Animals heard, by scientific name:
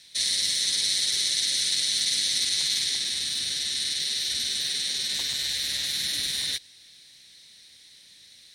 Psaltoda harrisii